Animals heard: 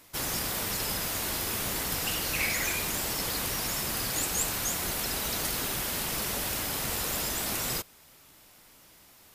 Red-cheeked Cordonbleu